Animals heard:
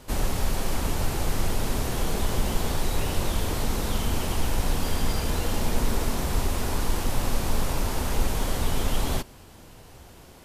Black-throated Green Warbler, Purple Finch